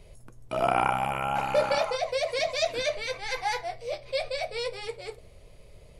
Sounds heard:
laughter, human voice